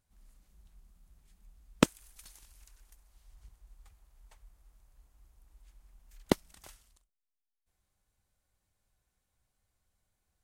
Lumipallo, osuma puuhun / Snowballs hitting a tree trunk nearby, a few throws, snowball smashes
Lumipalloja heitetään, osumat puun runkoon, lumipallon hajoaminen kuuluu selvästi, lähiääni.
Paikka/Place: Suomi / Finland / Vihti, Ojakkala
Aika/Date: 29.03.1996